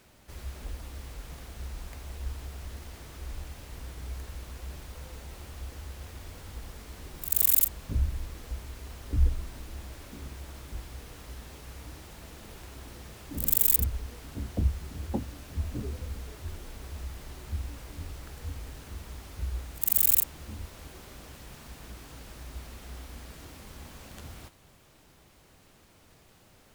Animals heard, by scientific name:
Euthystira brachyptera